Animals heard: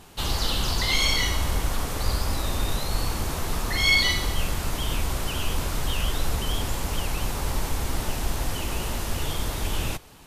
Blue Jay, Eastern Wood pewee, Ovenbird, Scarlet Tanager